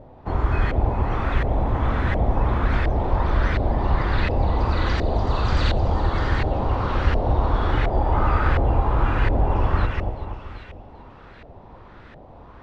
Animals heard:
Gray Catbird, Northern Cardinal, Ovenbird, Song Sparrow